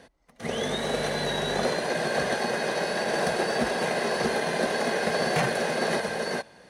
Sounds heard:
coffee machine, cutlery dishes